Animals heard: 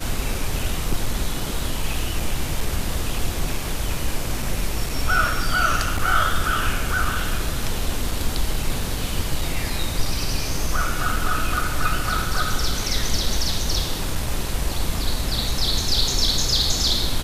American Crow, American Robin, Black-throated Blue Warbler, Black-throated Green Warbler, Ovenbird, Scarlet Tanager, Veery